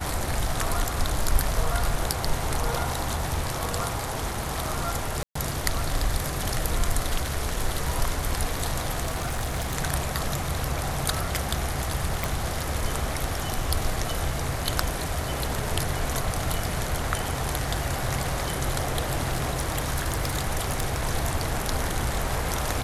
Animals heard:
Canada Goose